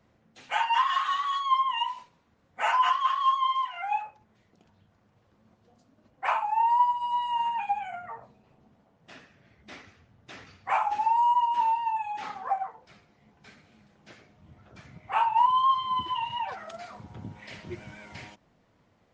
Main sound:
crying